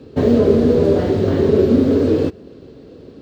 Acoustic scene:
cafe